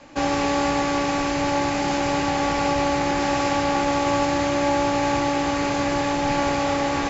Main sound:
fan